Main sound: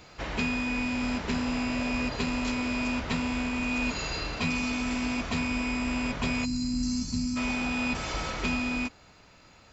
slide rail